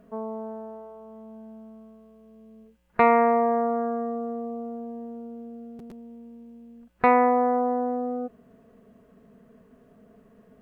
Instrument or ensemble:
electric guitar